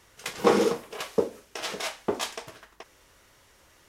asseoir chaise4
sitting down on a wood chair which squeak